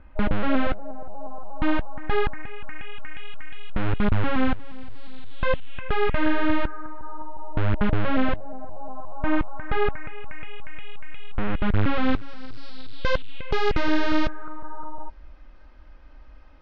4 LFO acid loops at 126bpm
4 breaks of acid tones sequenced in Jeskola Buzz with Ohm Boys LFO Delay effect, perfect loop at 126 bpm.